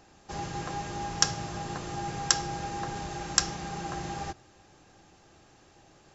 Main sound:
valve